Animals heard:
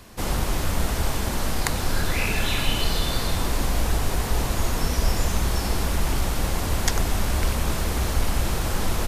Brown Creeper, Ovenbird, Swainson's Thrush